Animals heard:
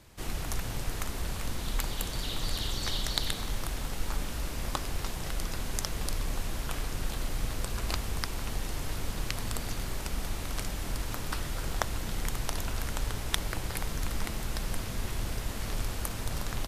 Black-throated Green Warbler, Ovenbird